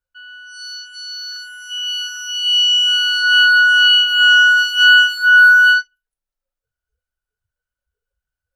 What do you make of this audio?
Part of the Good-sounds dataset of monophonic instrumental sounds.
instrument::clarinet
note::Fsharp
octave::6
midi note::78
good-sounds-id::759
Intentionally played as an example of bad-dynamics-crescendo